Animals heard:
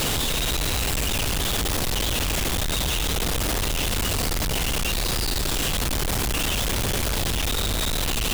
Eastern Wood-Pewee, Red-eyed Vireo